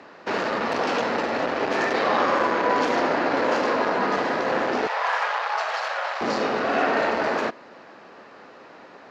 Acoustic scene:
crowded indoor